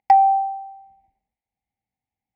SanzAnais 79 G4 -doux a
a sanza (or kalimba) multisampled
african, kalimba, percussion, sanza